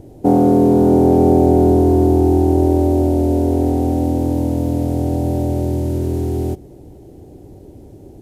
samples in this pack are "percussion"-hits i recorded in a free session, recorded with the built-in mic of the powerbook
piano, string, unprocessed, hit